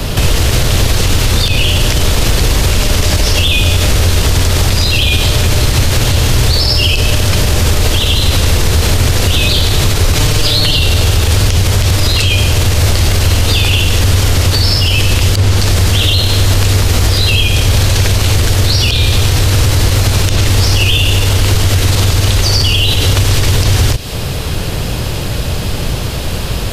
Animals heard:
Red-eyed Vireo